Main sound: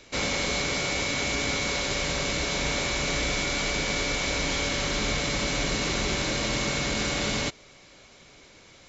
pump